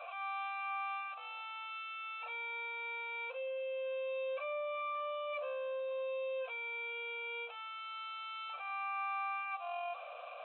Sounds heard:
bowed string instrument, musical instrument, music